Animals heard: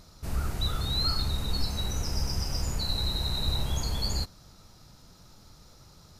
American Crow, Eastern Wood pewee, Winter Wren